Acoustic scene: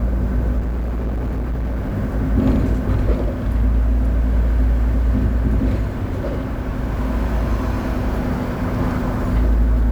bus